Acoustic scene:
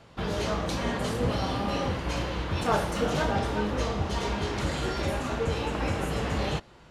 cafe